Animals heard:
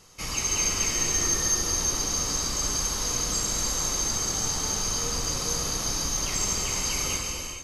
Black-faced Antthrush, Gray-fronted Dove, White-winged Becard